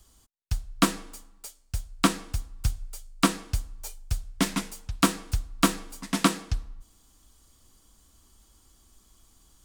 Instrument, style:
drum kit, rock